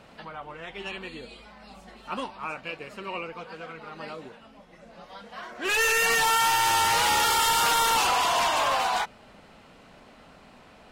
málaga scores goal
Malaga´s pub ambient sound in Málaga CF goal (Málaga 3 -Real Madrid 1)
goal, sound